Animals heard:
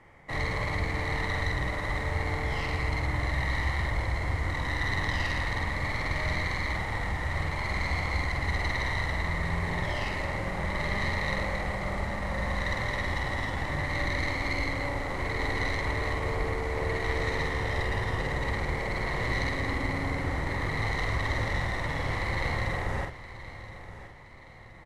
Veery